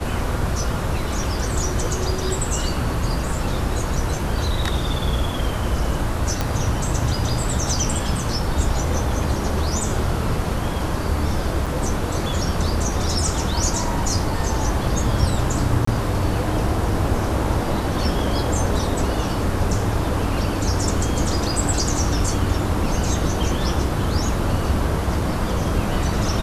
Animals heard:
Rufous-capped Warbler, Streak-headed Woodcreeper